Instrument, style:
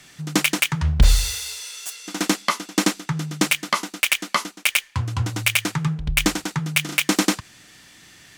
drum kit, soul